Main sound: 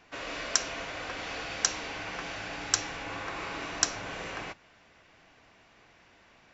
valve